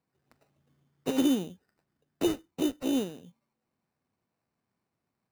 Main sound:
throat clearing